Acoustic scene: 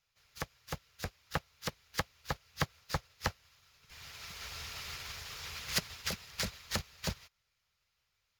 kitchen